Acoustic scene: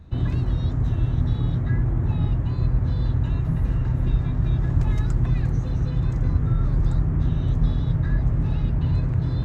car